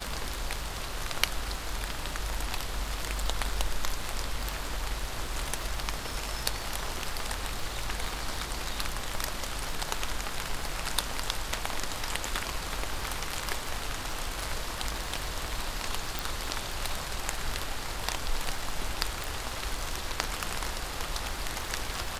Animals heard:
Black-throated Green Warbler